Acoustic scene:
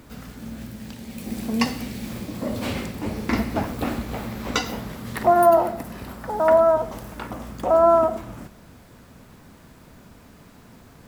restaurant